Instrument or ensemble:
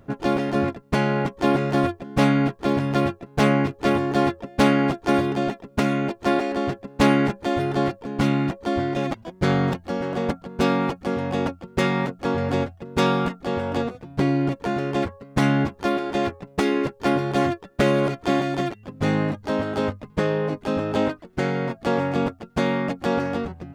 acoustic guitar